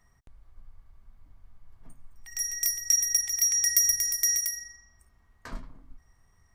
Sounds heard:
bell